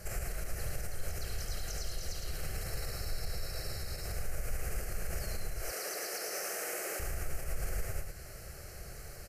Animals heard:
Black-throated Blue Warbler, Ovenbird, Pine Warbler